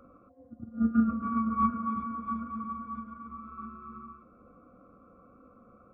Samurai Jugular - 05
A samurai at your jugular! Weird sound effects I made that you can have, too.
dilation, effect, experimental, high-pitched, sci-fi, sfx, sound, spacey, sweetener, time, trippy